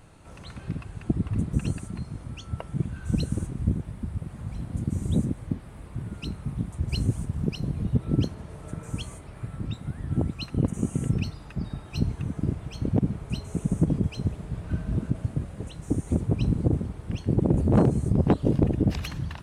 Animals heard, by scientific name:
Yoyetta cumberlandi